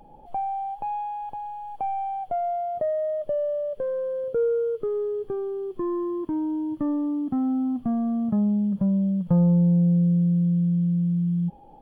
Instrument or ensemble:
electric guitar